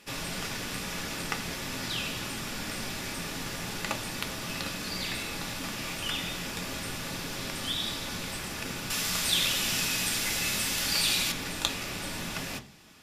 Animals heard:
Blue-headed Vireo